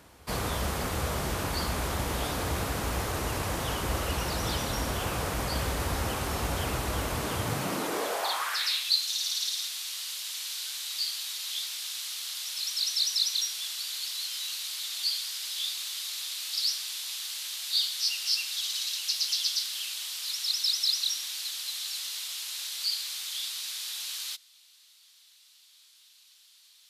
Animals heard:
Dusky Flycatcher, Fox Sparrow, MacGillivray's Warbler, Western Tanager, Yellow-rumped Warbler